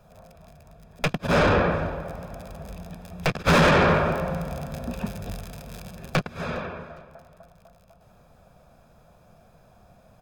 Wood Hit 01 Crunkulator
The file name itself is labeled with the preset I used.
Original Clip > Trash 2.
bang, boom, cinematic, distortion, drop, explosion, hit, horror, impact, industrial, percussion, percussive, pop, pow, processed, saturated, scary, sci-fi, shield, smack, strike, trashed